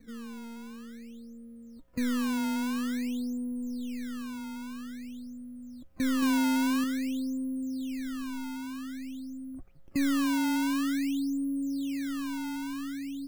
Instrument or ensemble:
electric guitar